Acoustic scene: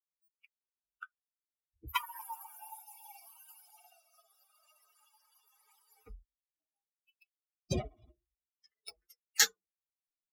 kitchen